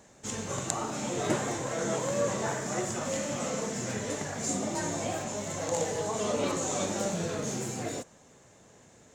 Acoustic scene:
cafe